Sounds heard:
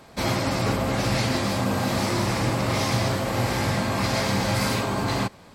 phone ringing, vacuum cleaner